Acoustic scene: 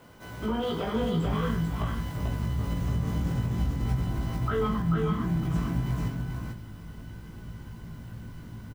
elevator